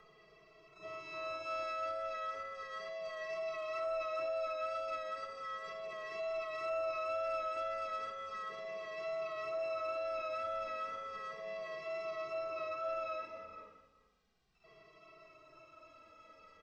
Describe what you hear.
violin arco vib G#5
violin arco vibrato
vibrato, violin